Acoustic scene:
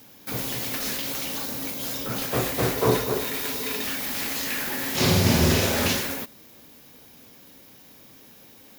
restroom